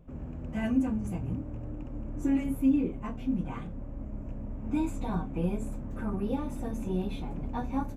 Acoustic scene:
bus